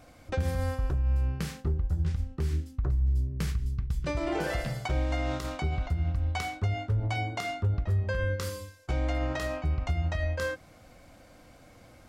Music I made in GarageBand for something called Victors Crypt.Use it if you wanna. This turned out a bit jazzy much because of the double bass and piano. Could work great in a detective-moment in a club in the 30's, crime-stuff. Hope you like it.